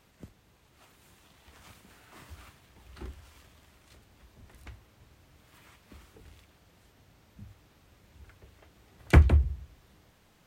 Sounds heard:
footsteps, wardrobe drawer open close